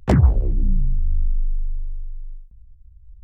A bassy, wobbly sound effect that can be used for sci-fi weapons and such, created by overlapping pitch-shifted bass synthesizers and adding distortion and drums.